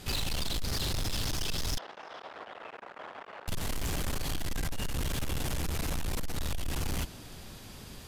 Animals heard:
Ovenbird, Red-eyed Vireo, Wood Thrush